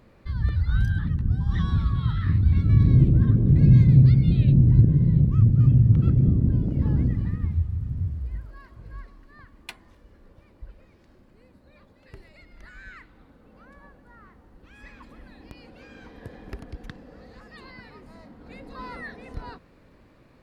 Kids playing football in London Fields